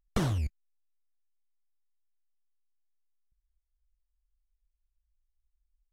8-bit damage sound
A video game sound effect made with Famitracker that could be used when something takes damage
hit, old, retro, hurt, game